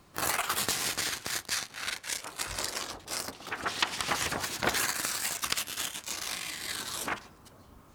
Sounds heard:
tearing